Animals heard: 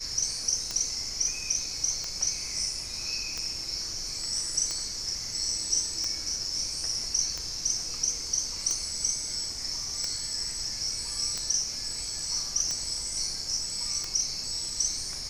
Amazonian Motmot, Gray Antbird, Hauxwell's Thrush, Plain-winged Antshrike, Spot-winged Antshrike